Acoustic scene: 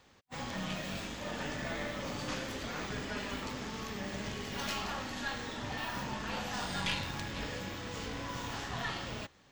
cafe